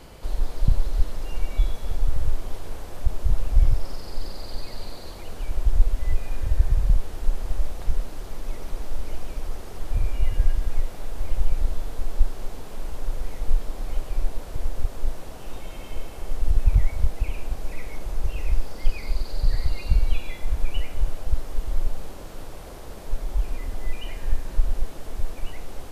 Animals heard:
American Robin, Ovenbird, Pine Warbler, Wood Thrush